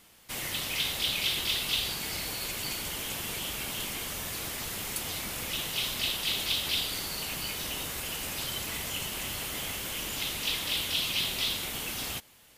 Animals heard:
Gray-backed Camaroptera